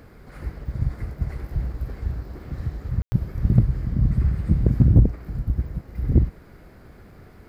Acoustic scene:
residential area